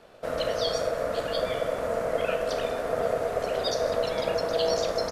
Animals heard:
Gray Catbird, Ovenbird